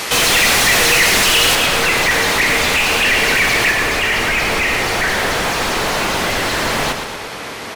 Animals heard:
Yellow-whiskered Greenbul